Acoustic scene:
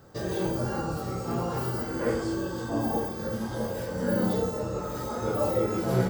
crowded indoor